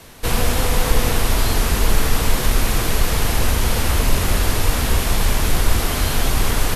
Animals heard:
Hawaii Amakihi